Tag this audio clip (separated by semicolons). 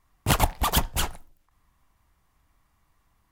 0; egoless; natural; noise; scratch; sounds; vol; zipper